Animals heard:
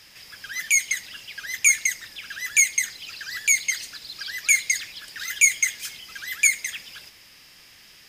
D'Arnaud's Barbet